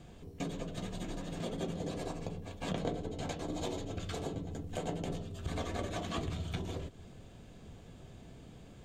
scraping plastic cup on metal04
Contact mic on a large metal storage box. Rubbing a plastic cup upside down on the surface.
metal, metallic, grinding, scrape, friction, contact-mic, sawing, scratching, piezo, scratch, filing, grind, rubbed, scraping, rubbing, rub, rough